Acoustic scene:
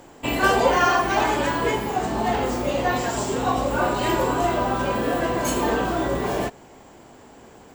cafe